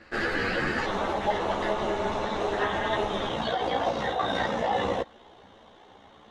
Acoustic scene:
subway